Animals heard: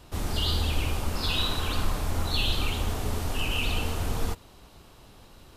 Red-eyed Vireo